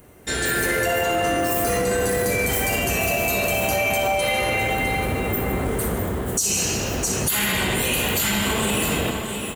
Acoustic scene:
subway station